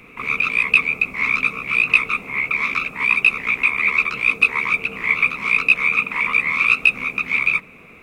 sherman frogs 11 04mar2010
Recorded March 4th, 2010, just after sunset.